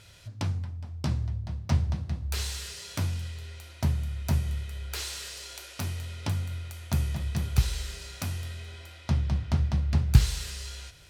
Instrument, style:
drum kit, rock